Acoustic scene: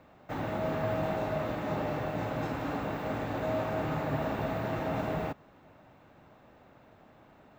elevator